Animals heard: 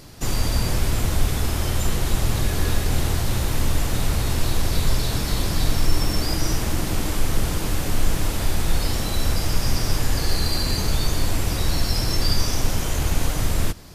Black-capped Chickadee, Black-throated Green Warbler, Ovenbird, Winter Wren